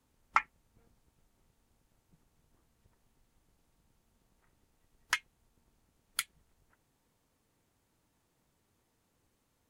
Crushing soda can 01
Me crushing a soda can with a seat clamp.
bench, can, clamp, crinkle, crush, press, seat, smash, soda